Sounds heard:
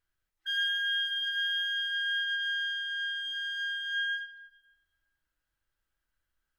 wind instrument and woodwind instrument, musical instrument, music